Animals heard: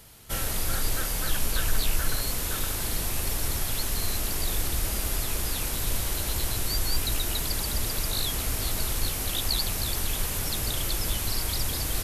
Erckel's Francolin, Eurasian Skylark, Hawaii Amakihi